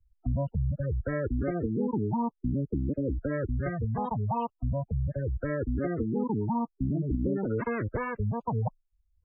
Wonderful World